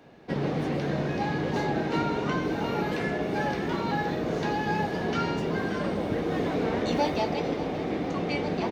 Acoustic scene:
subway